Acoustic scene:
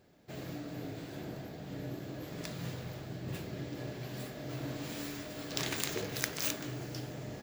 elevator